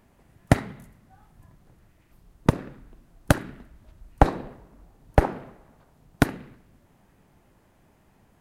carpet-beating
To beat dust out of a carpet.
beat, beater, carpets